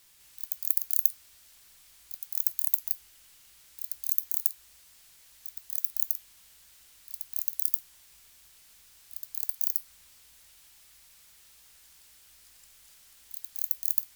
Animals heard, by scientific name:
Barbitistes yersini